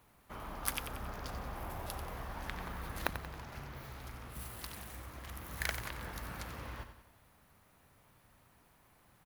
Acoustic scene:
residential area